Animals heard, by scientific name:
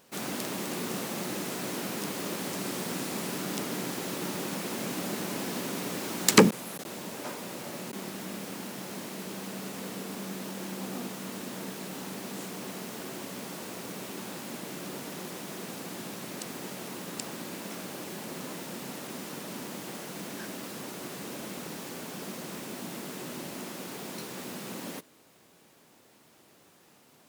Chorthippus eisentrauti